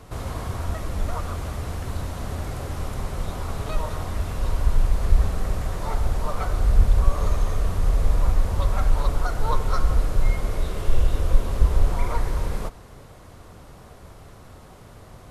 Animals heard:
Canada Goose